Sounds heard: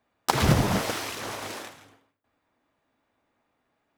splash and splatter, liquid